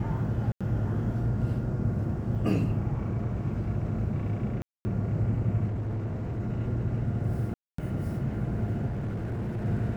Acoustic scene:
subway